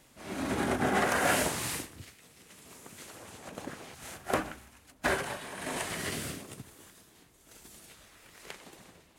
Lumikola, lumenluonti / A plastic snow pusher, a man clearing snow, rasping of the snow pusher in the snow
Muovisella lumikolalla aurataan, luodaan lunta. Lumikolan rahinaa lumessa.
Paikka/Place: Suomi / Finland / Vihti, Haapakylä
Aika/Date: 01.03 1984
Yle, Field-Recording, Cold, Snow-pusher, Tehosteet, Finland, Pakkanen, Winter, Snow, Talvi, Suomi, Lumi, Finnish-Broadcasting-Company, Soundfx, Yleisradio